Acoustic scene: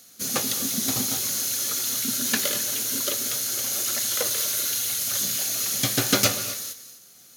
kitchen